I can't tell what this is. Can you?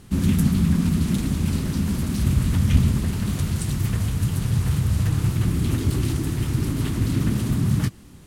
Thunderstorm Rain 1
Storm from my balcony.
storm, rain, thunderstorm, Thunder, lightning